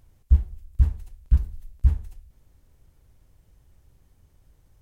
walking in a house1
shoes, footstep, walking, steps, footsteps, walk, floor